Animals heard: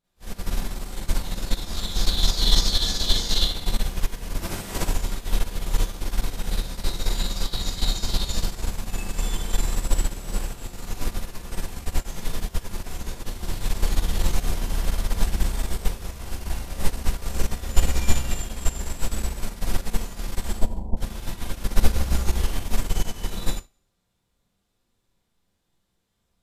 Black-capped Chickadee, Golden-crowned Kinglet, Hermit Thrush, Ovenbird